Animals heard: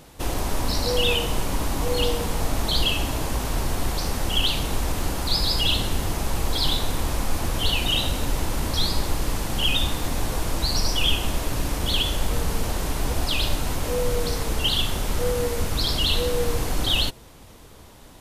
Mourning Dove, Red-eyed Vireo, Yellow-rumped Warbler